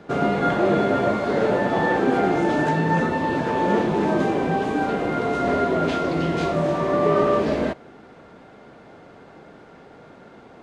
in front of pharmacy in Kotor 08.05.16
08.05.2016: one of narrow streets of Kotor in Montenegro. Ambience of 1 street (Istoc-Zapad) in front of the pharmacy. The jack russel terrier perspective. Recorder marantz pmd661 mkii + shure vp88 (no processing).
ambience, atmosphere, field-recording, Kotor, Montenegro, music, soundscape, street